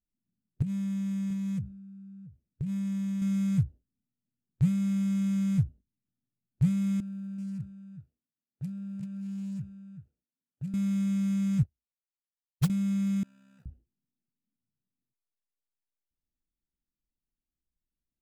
Here's a quick noise removed sample of an HTC Thunderbolt Vibrating while placed on a blanket.